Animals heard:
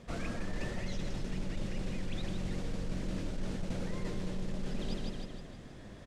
Chinese Hwamei, Hawaii Amakihi